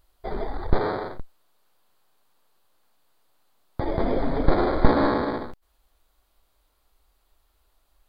Pacifier 0bject count4
Amore! A more strange strangling HIT LOOP!